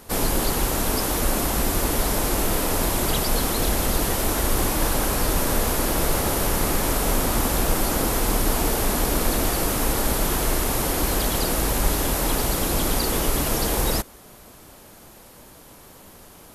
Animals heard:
Yellow-fronted Canary